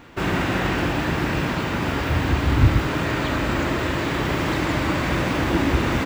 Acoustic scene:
residential area